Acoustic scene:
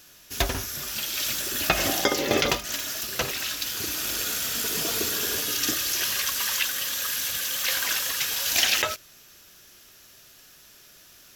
kitchen